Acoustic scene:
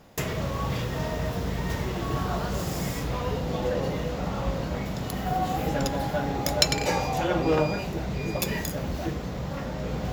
restaurant